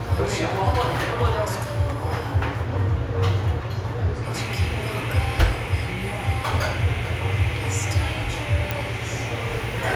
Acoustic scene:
cafe